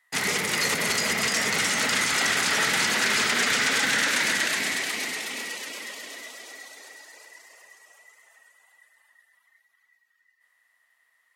Borg Rise
This could be used for a spacecraft, cyborg movement, etc.